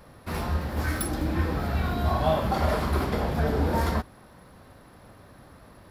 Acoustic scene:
restaurant